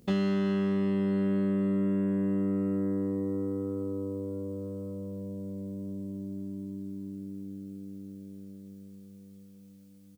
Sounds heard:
keyboard (musical), musical instrument, music